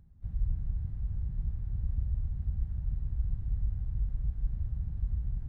Low Rumble
noise, wind, rumble